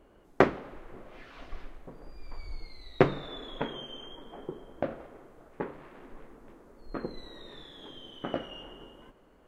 Fireworks, recorded with a Zoom H1.